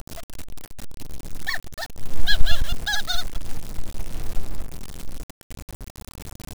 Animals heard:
Hawaiian Petrel